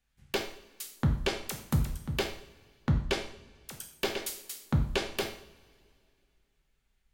Electro Fab 001
Produced for music as main beat.
drum, loops, industrial, electro